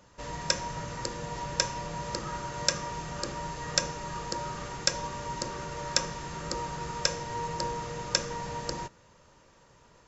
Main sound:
valve